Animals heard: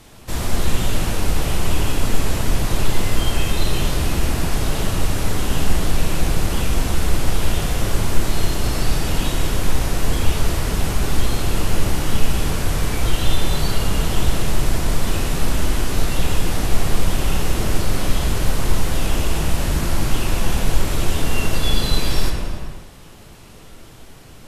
Hermit Thrush, Red-eyed Vireo